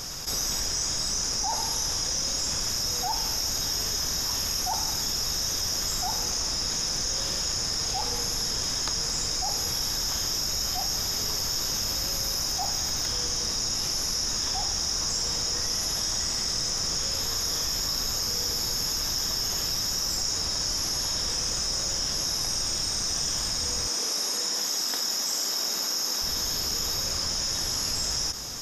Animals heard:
unidentified bird